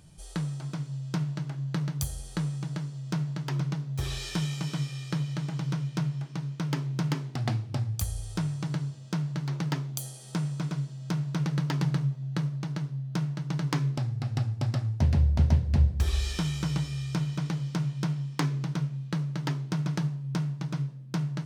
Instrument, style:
drum kit, jazz